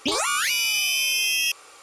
A Casio CZ-101, abused to produce interesting sounding sounds and noises
casio, crunchy, cz, cz101, glitch